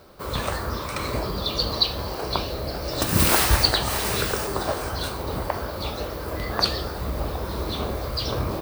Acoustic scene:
park